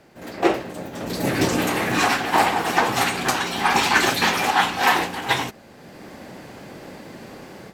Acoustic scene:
kitchen